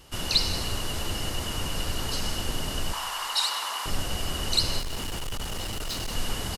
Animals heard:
Black-headed Saltator